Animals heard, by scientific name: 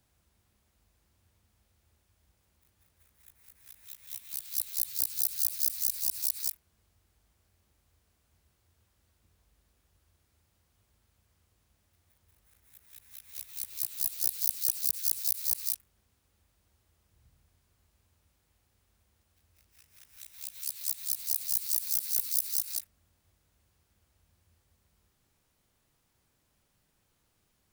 Pseudochorthippus montanus